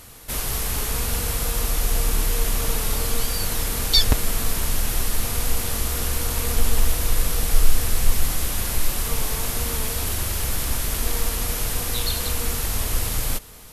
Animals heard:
Eurasian Skylark, Hawaii Amakihi